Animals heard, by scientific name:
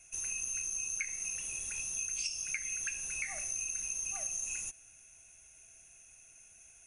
Dendropsophus minutus, Leptodactylus podicipinus, Physalaemus cuvieri, Pithecopus azureus